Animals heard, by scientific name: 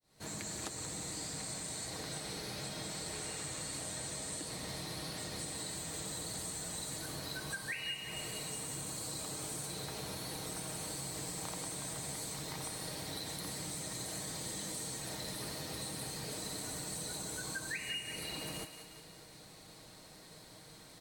Haemopsalta rubea